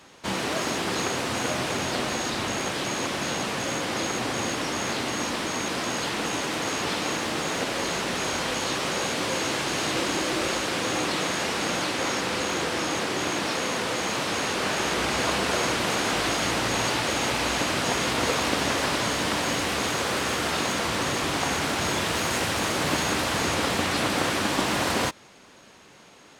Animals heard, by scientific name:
Natula averni